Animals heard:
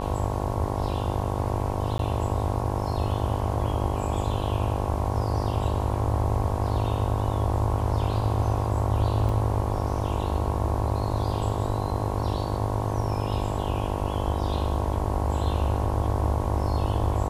Eastern Wood-Pewee, Red-eyed Vireo, Scarlet Tanager, unidentified bird